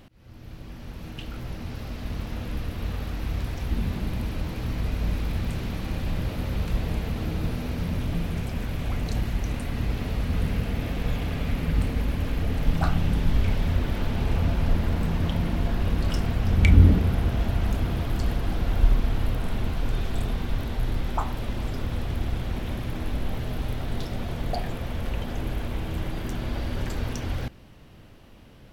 LLuvia gotas terraza
grabación después de un día de lluvia
gotas, lightning, lluvia, rain, raindrops, raining, Terrace, terraza, thunder, thunderstorm, ver, weather